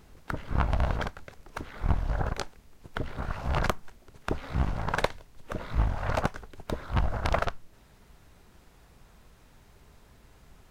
Flipping a Book
Pages of a book being flipped or rifled through. A paperback book was held in one hand while the other flipped through the pages in quick succession, making a fast and fairly abrasive noise as the final pages and back cover flip shut. The sound was recorded by holding the open side of the book close to the microphones of a Sony PCM-D50 recorder.
aip09, book, browse, flip, flipping, page, pages, turn